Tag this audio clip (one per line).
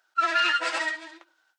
chair
MTC500-M002-s13
pitch
rusted
shifted
squeak
swivel